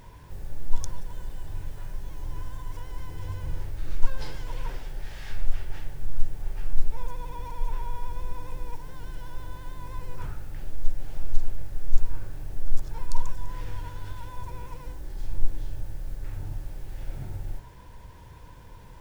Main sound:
mosquito